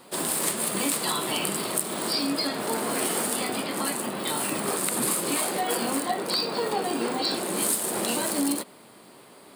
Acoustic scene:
bus